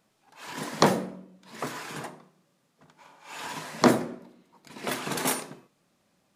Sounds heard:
drawer open or close, domestic sounds and home sounds